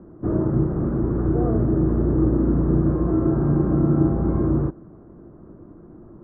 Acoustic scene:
subway